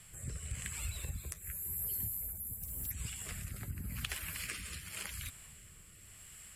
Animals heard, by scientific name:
Atrapsalta fuscata